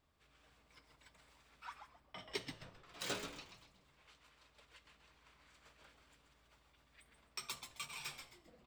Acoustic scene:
kitchen